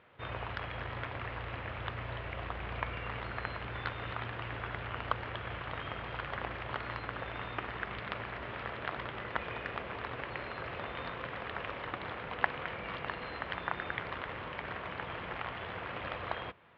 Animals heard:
Black-capped Chickadee